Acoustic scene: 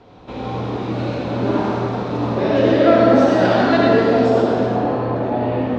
crowded indoor